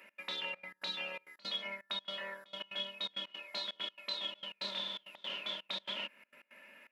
a freehanded introplay on the yamaha an1-x.
an1-x, freehand, played, syntheline, yamaha